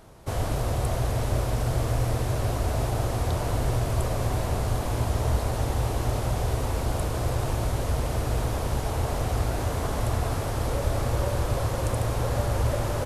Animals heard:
Barred Owl